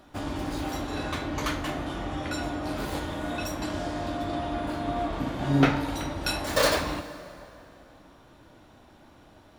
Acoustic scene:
restaurant